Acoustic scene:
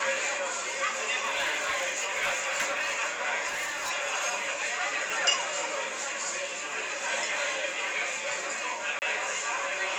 crowded indoor